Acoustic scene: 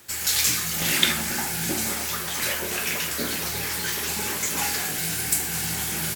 restroom